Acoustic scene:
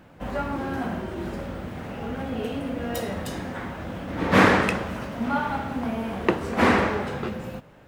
restaurant